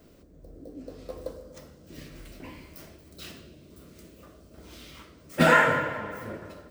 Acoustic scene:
elevator